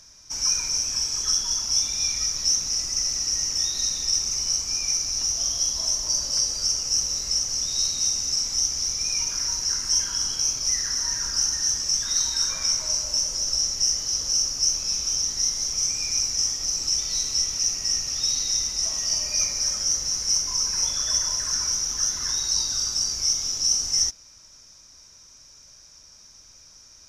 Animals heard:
Black-faced Antthrush, Hauxwell's Thrush, Piratic Flycatcher, Pygmy Antwren, Spot-winged Antshrike, Thrush-like Wren